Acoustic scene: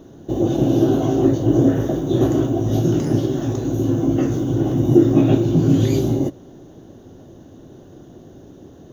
subway